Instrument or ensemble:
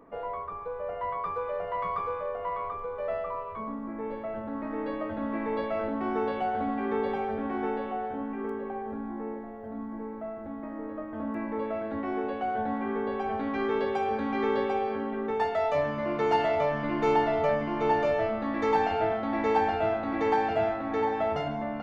solo piano